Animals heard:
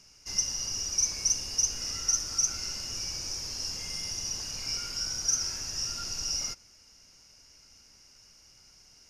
Hauxwell's Thrush, White-throated Toucan